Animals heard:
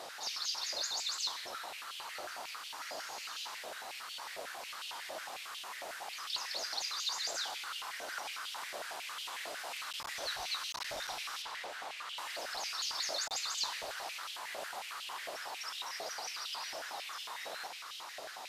American Crow, Chestnut-sided Warbler, Eastern Wood pewee, Indigo Bunting